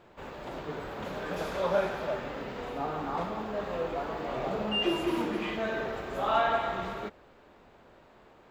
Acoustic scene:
subway station